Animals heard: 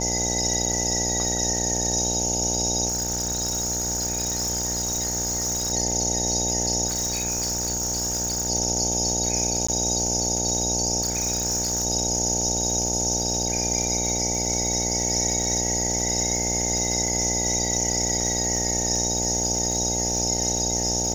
Black-faced Antthrush, Cobalt-winged Parakeet, Goeldi's Antbird, Gray-fronted Dove, Plumbeous Pigeon, Rufous-fronted Antthrush